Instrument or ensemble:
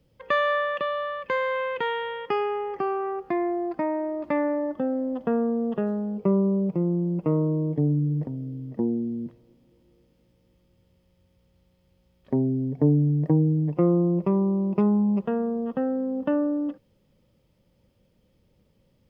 electric guitar